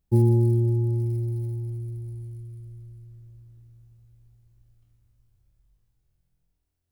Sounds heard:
piano, keyboard (musical), musical instrument, music